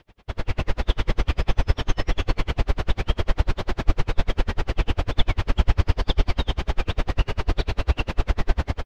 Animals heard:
Black-headed Grosbeak, Hermit Warbler